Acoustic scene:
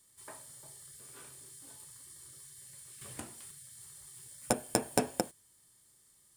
kitchen